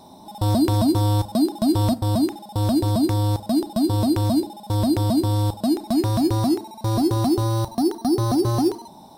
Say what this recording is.
GAMEBOY ATTACK FILL
112-bpm, 8-bit, arcade, bit, coco-jammmin, digital, EDM, electronic, fill, gameboy, lazer, lo-fi, moombahton, retro, synth, vintage